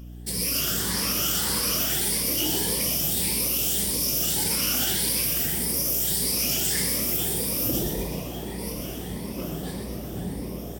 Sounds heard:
running water